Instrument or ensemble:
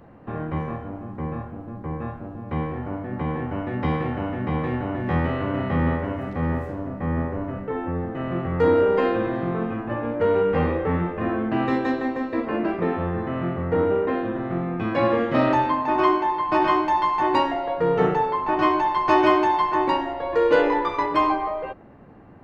solo piano